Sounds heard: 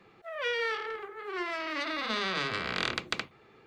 squeak, door, domestic sounds and home sounds